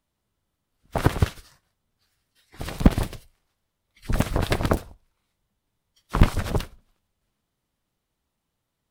hat shake
Shaking a baseball cap/hat
hat, shake